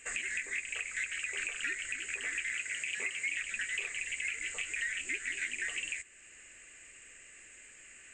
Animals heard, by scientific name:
Boana bischoffi, Boana faber, Leptodactylus latrans, Sphaenorhynchus surdus